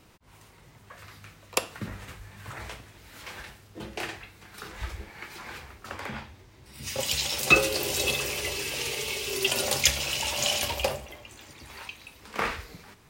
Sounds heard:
footsteps, light switch, running water